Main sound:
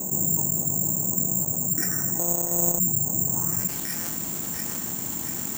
sniff